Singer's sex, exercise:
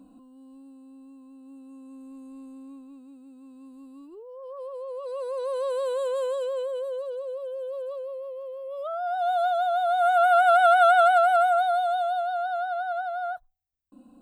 female, long tones